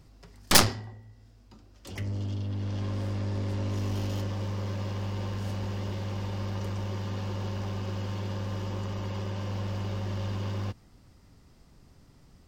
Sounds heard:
microwave